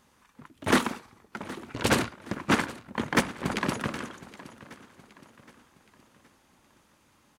Rummaging through objects with thumps
clatter, rumble, rummage, objects, random